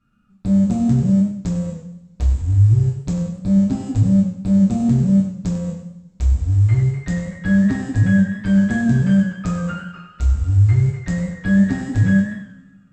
dramatic and minimalist theme with psychadelic salsa piano and some kind of sub dub bass
You can use the full version, just a piece of it or mix it up with 8 bar loopable chunks.
phantom, sub, drama, bass, loop, music, dramatic, danger, theme, piano, salsa, retro, promise, psychadelic, pact, circus, synth, dub, video, game, loopable, electro